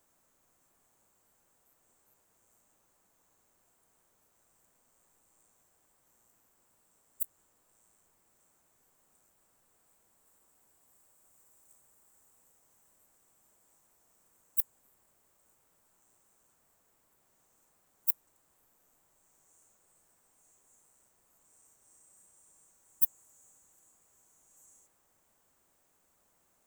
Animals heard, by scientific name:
Steropleurus andalusius